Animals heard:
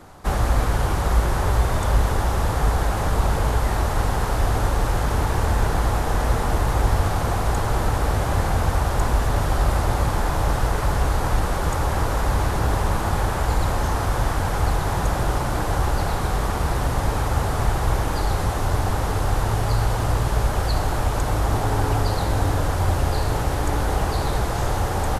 American Goldfinch